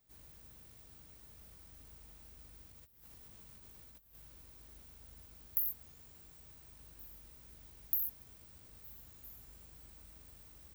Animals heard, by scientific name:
Isophya rhodopensis